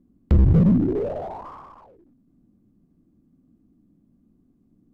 A filter sweep over some interesting noise with high filter resonance. Made with Nord Modular.